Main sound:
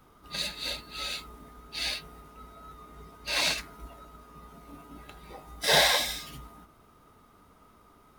sniff